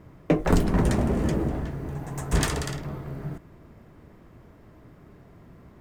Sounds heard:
sliding door, train, rail transport, vehicle, door, domestic sounds and home sounds